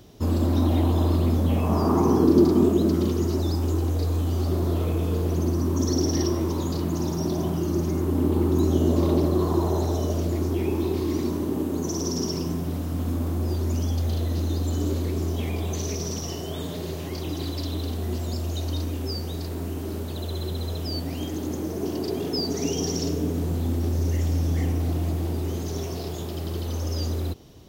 20160610 fading.plane.forest
Light aircraft fading out, forest ambiance in background. Sennheiser MKH 60 + MKH 30 into Shure FP24 preamp, Tascam DR-60D MkII recorder. Decoded to mid-side stereo with free Voxengo VST plugin
engine, birds, field-recording, aircraft, ambiance, motor, airplane, forest